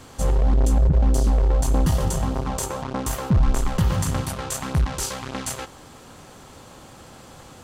Austral - Death (1)
industrial, waveform